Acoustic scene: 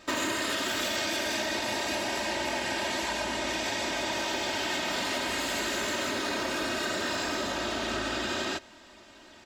street